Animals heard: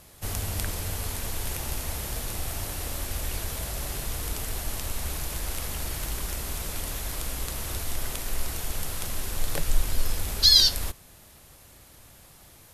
Hawaii Amakihi